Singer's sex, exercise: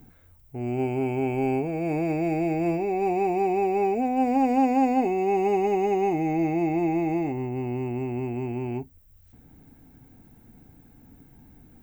male, arpeggios